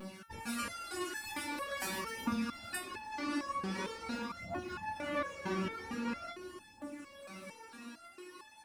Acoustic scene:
street